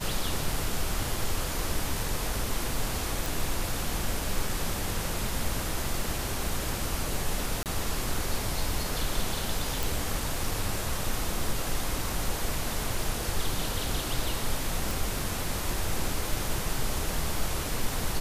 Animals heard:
Northern Waterthrush